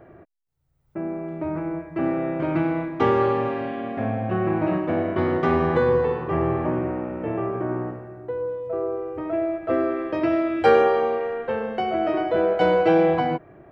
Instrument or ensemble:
solo piano